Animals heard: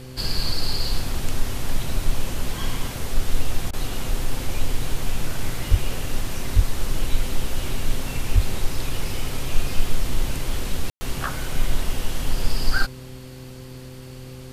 American Crow, American Robin, Hooded Merganser, Pine Warbler